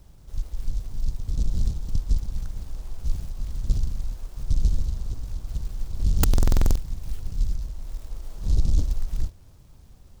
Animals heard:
Eurasian Skylark